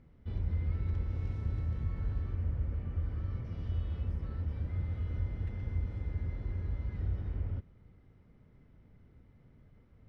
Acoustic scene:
car